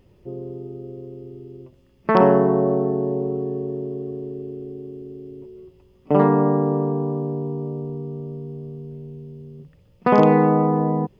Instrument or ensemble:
electric guitar